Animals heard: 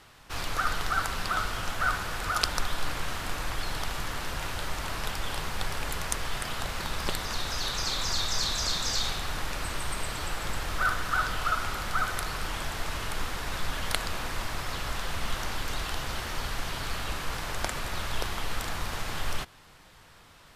American Crow, Ovenbird, Red-eyed Vireo